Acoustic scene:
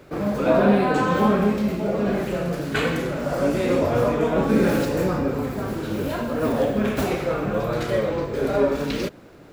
crowded indoor